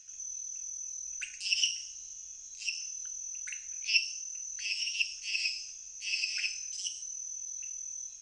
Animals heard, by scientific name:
Dendropsophus minutus, Leptodactylus podicipinus